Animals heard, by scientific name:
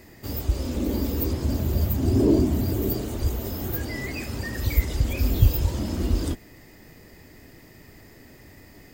Cicadetta cantilatrix